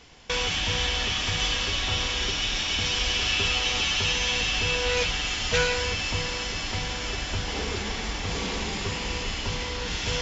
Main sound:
slide rail